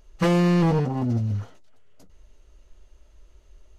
Tenor fall f2
The format is ready to use in sampletank but obviously can be imported to other samplers. The collection includes multiple articulations for a realistic performance.
woodwind, jazz, vst, saxophone, tenor-sax, sax, sampled-instruments